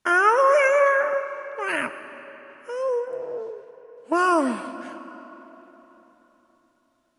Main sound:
cat meow